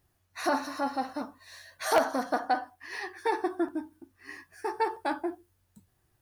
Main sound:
laughter